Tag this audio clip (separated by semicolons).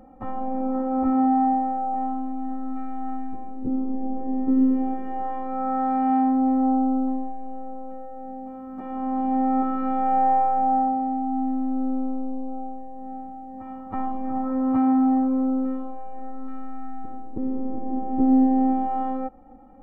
haloween; creepy; backround; nozie; music